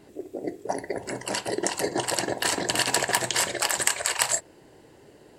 Coffee maker
A coffee-maker making coffee, coffee pouring into a cup. Recorded with my Samsung phone.